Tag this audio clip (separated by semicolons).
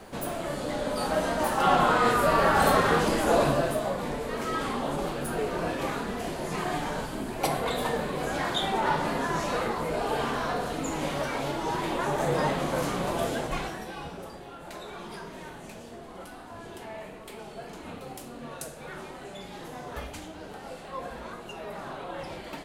ambience; field-recording; korea; seoul; voice